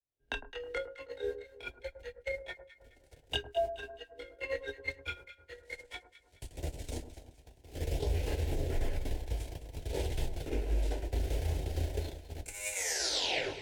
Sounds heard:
bell ringing, phone ringing